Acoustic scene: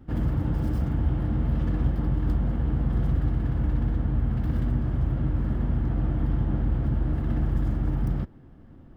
bus